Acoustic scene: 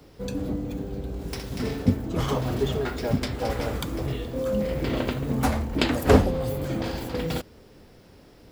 restaurant